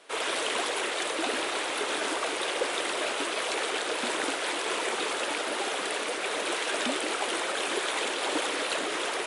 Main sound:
stream or river